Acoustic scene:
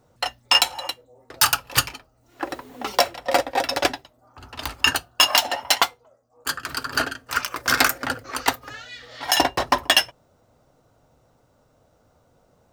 kitchen